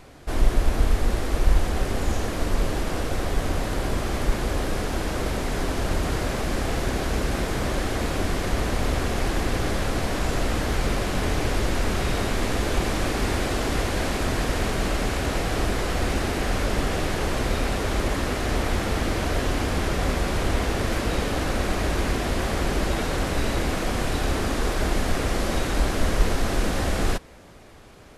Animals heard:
American Robin